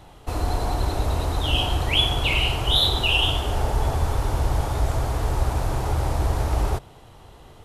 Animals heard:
Scarlet Tanager